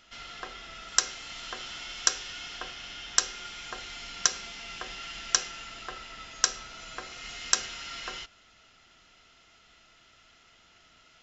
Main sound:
valve